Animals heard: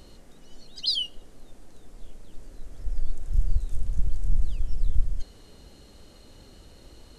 Eurasian Skylark, Hawaii Amakihi